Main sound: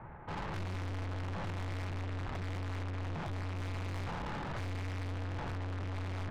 slide rail